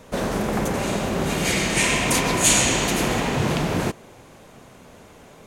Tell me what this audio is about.
recorded with a olympus LS-11 in the cathedral of cologne